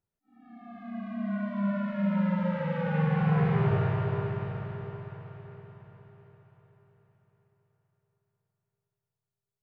synthesized sound of "dropping" tone.
dropping, sound, synth, synthesis